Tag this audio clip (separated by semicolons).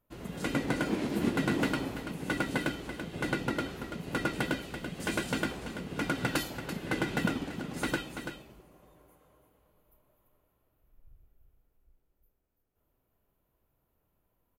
crossing; environmental-sounds-research; field; industrial; rail; train